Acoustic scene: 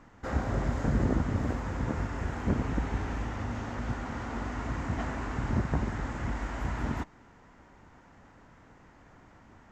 street